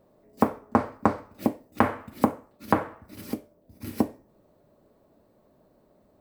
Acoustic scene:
kitchen